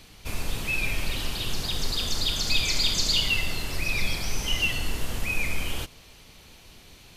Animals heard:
American Robin, Black-throated Blue Warbler, Ovenbird